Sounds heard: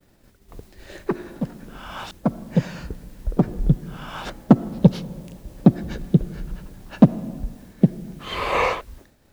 breathing, respiratory sounds